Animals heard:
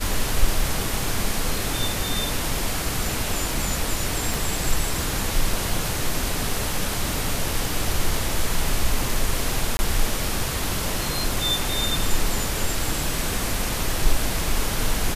Golden-crowned Kinglet, Mountain Chickadee